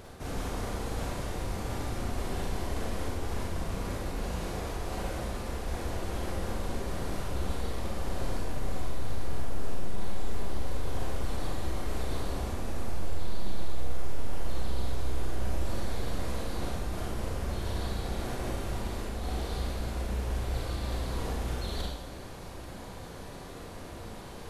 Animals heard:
American Goldfinch